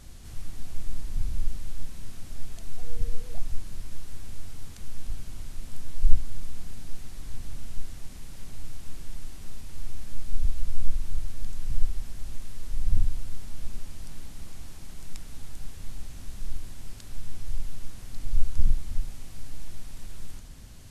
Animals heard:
Hawaiian Petrel